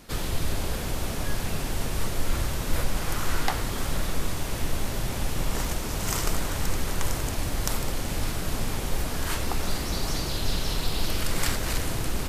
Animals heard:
Northern Waterthrush